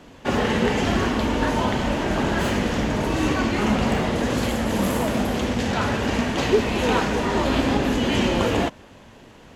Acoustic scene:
crowded indoor